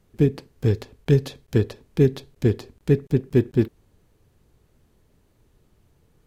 8bit8beat
Saying "bit" in a beat, arranged in Audacity, recorded with a Zoom H2.
beatbox, language, male, speaking, voice